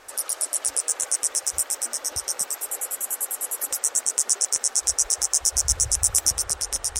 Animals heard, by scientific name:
Atrapsalta collina